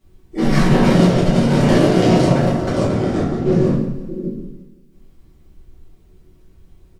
Plastic ball rolling 2
A small plastic ball (hard plastic) rolling on my kitchen floor. I believe it is a stress ball. The rolling of the ball was achieved with the help of a dear friend.
ball, floor, Plastic, rolling, stressball, toy